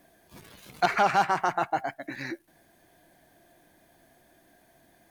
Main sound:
laughter